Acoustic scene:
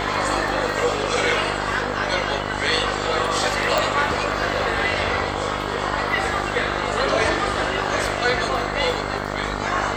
cafe